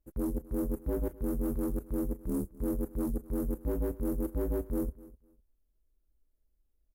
Dirty Bassloop created with Massive.